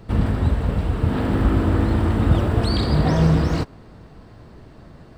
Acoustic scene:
street